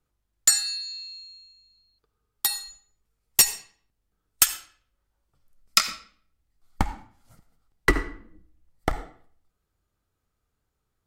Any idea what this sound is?
Full strike pack
SFX for a game- multi
block, clang, duel, fight, game, hit, impact, knife, metal, metallic, percussion, strike, sword